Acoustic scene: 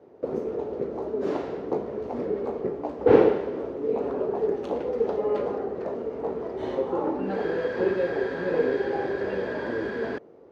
crowded indoor